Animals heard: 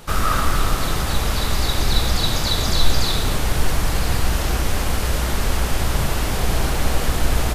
American Crow, Ovenbird